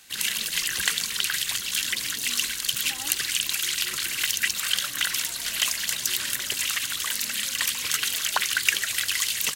water splashing, very bright. Recorded at El Generalife gardens, Granada, S Spain. Soundman OKM mics, FEL preamp and Edirol R09 recorder